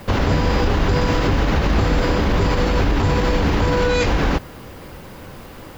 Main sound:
slide rail